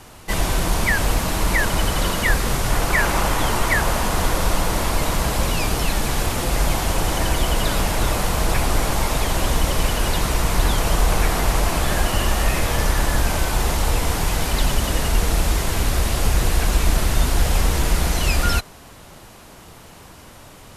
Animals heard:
Brubru, Red-and-yellow Barbet